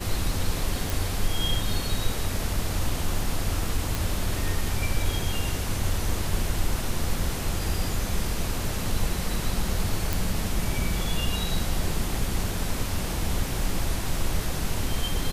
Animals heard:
Hermit Thrush, Yellow-rumped Warbler